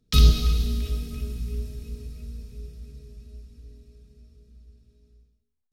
MSfxP Sound 255
Music/sound effect constructive kit.
600 sounds total in this pack designed for whatever you're imagination can do.
You do not have my permission to upload my sounds standalone on any other website unless its a remix and its uploaded here.
effect, fx, Menu, music, percussion, sound, stab, synth, UI